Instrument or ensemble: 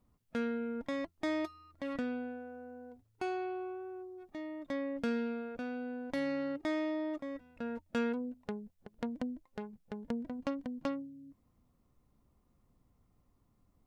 acoustic guitar